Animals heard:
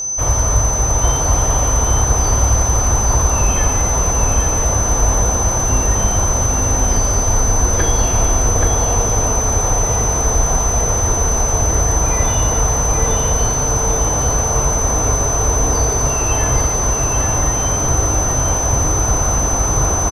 Eastern Kingbird, Red-winged Blackbird, Wood Thrush